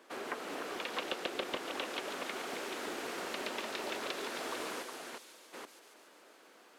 Pirate Ship at Bay
It wasn't great quality2. It didn't have stereo effects3. It was quite short (only 10 seconds of actual audio)Despite this, it was a great sample and I knew I could fix it up a bit. A higher quality, longer, and fully loopable remix using only a few components of the original. Enjoy, comment and rate!